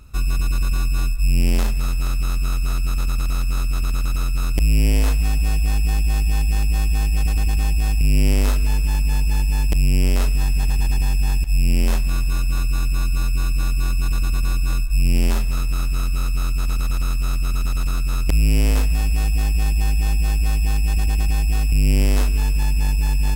dubstep wobble md 140bpm
A nice little wobble. Have fun with it!
crushed, wobble, pass, 140, LFO, bit, dubstep, bpm, filter, low, bass, dark